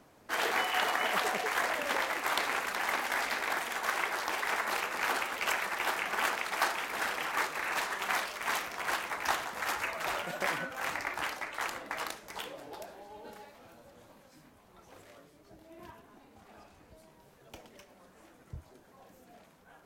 people gathered and applauding